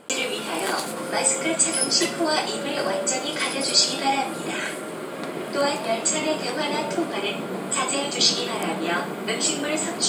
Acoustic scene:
subway